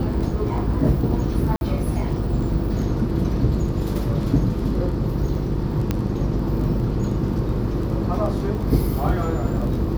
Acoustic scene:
subway